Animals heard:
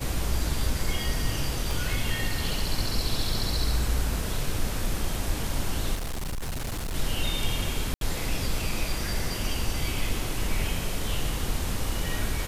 Ovenbird, Pine Warbler, Red-eyed Vireo, Scarlet Tanager, Wood Thrush, Yellow-rumped Warbler